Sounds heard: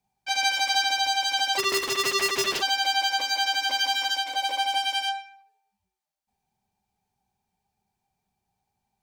bowed string instrument, musical instrument, music